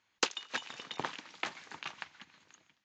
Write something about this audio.
rock thrown off steep rocky cliff near Iron lakes just south of yosemite.